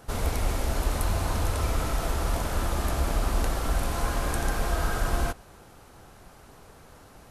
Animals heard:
Canada Goose